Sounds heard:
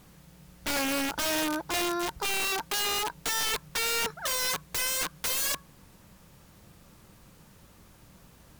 singing, human voice